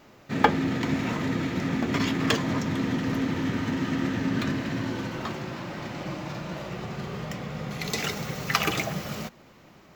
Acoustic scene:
kitchen